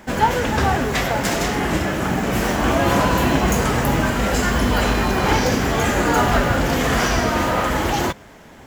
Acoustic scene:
crowded indoor